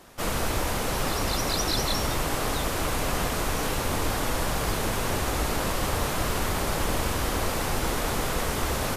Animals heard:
MacGillivray's Warbler